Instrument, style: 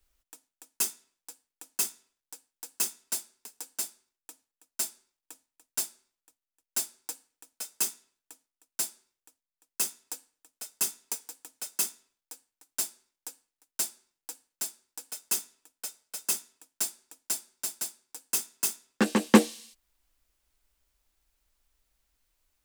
drum kit, jazz